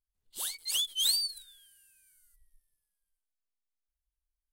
Siren Whistle 02
Siren Whistle - effect used a lot in classic animation. Recorded with Zoom H4